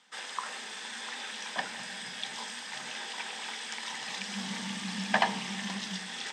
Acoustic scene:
restroom